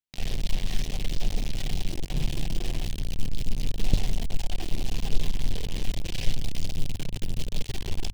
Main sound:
mosquito